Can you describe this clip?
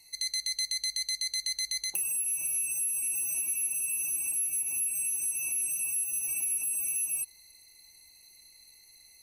CasioHC-DM-550
DM-550, alarm, clock, compresion, high, olympus, recording, sample